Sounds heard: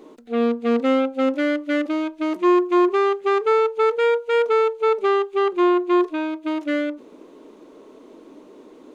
wind instrument and woodwind instrument, musical instrument, music